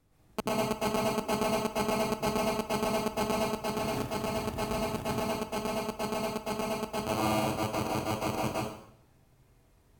Just two phones trying to communicate - here's what a zoom h2n picks up when near them.